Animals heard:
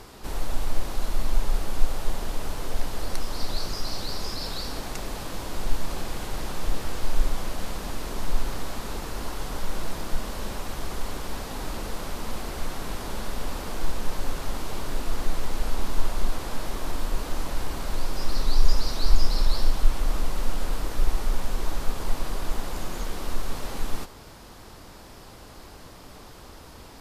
Black-capped Chickadee, Common Yellowthroat